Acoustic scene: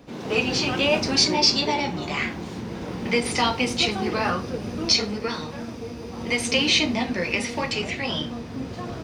subway